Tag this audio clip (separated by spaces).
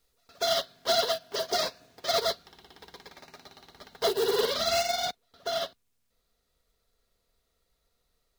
broken malfunction domain abuse